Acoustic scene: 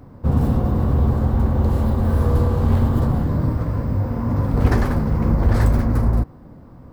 bus